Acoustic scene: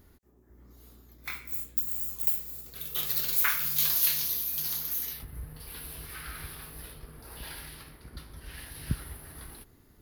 restroom